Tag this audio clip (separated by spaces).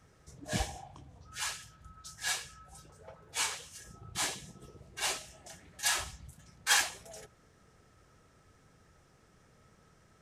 06-obrero 1 No Of Paisaje Palmira Proyect SIAS Sonoro Sounds Soundscape Toma